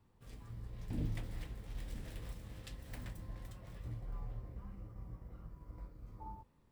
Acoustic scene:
elevator